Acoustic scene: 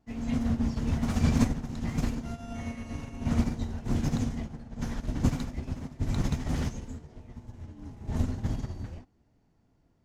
bus